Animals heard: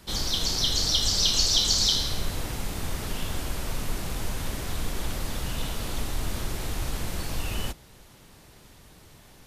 Ovenbird, Red-eyed Vireo